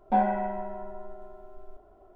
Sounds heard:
gong, percussion, musical instrument, music